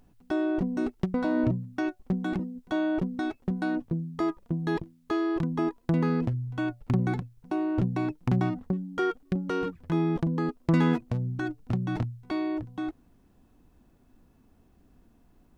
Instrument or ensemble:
acoustic guitar